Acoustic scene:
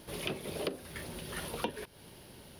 kitchen